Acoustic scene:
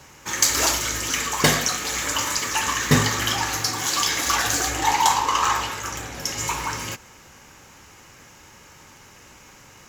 restroom